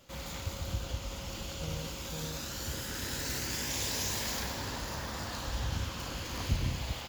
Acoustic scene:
residential area